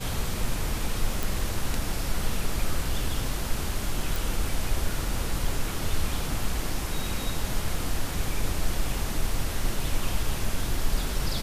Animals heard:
Black-throated Green Warbler, Ovenbird, Red-eyed Vireo